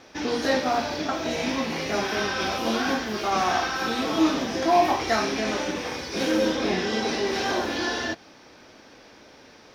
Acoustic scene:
restaurant